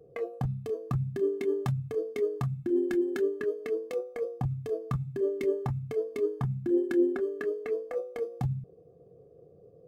Muster Loop 4
120bpm. Created with Reason 7